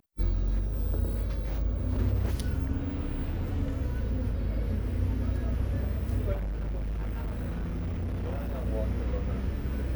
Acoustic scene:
bus